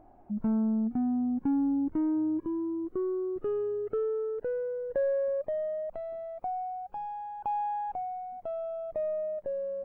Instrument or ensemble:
electric guitar